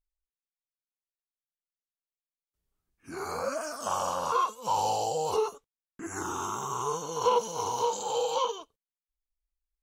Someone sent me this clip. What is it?
Sick Zombie 02
creepy, ghost, horror, monster, scary, spooky, undead, yelling, zombie